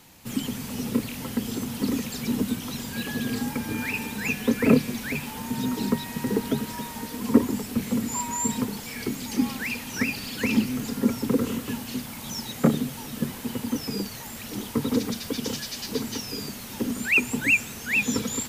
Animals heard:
Mariqua Sunbird, Red-cheeked Cordonbleu, Rufous Chatterer, Slate-colored Boubou